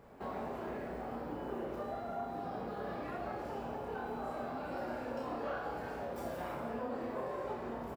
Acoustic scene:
cafe